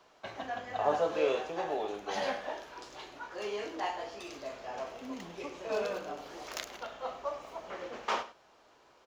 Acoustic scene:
crowded indoor